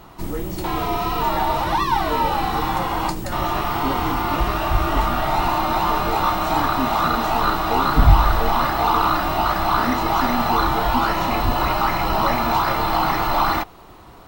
Colorino light probe, via mic, old Sanyo TV
Pointing the Colorino at the sunny window for a second or two, you also hear the battery low beep, then moving it around in front of the old Sanyo color TV with CRT screen. The TV is too far away for my line-in cord to reach, so I just mic'd it with the Lifecam HD3000 from across the room. You can hear TV audio. You can also hear NVDA with Eloquence formant synthesizer talking about Goldwave, saying the current file that's recording, untitled 30.
The Colorino Talking Color Identifier and Light Probe produces a tone when you hold down the light probe button. It's a pocket sized 2-in-1 unit, which is a Color Identifier/Light Detector for the blind and colorblind. The stronger the light source, the higher the pitch. The more light it receives, the higher the pitch. So you can vary the pitch by moving and turning it.
blind, electronic, fm, modulation, text-to-speech, video